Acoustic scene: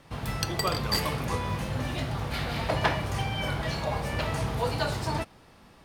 restaurant